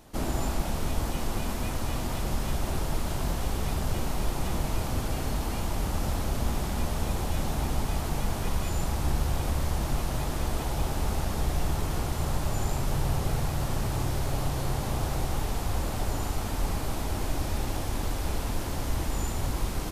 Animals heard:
Brown Creeper, Red-breasted Nuthatch